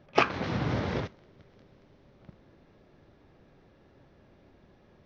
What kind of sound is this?
Sound of a matchstick being lighted on fire.
perfect, match, matchstick